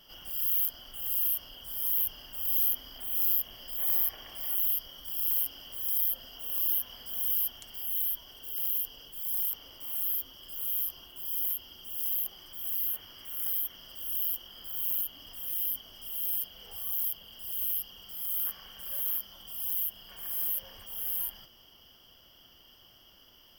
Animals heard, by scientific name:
Uromenus brevicollis